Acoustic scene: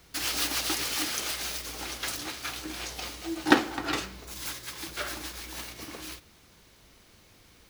kitchen